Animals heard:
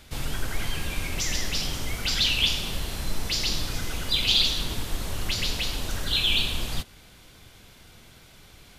Red-eyed Vireo, Rose-breasted Grosbeak, Wood Thrush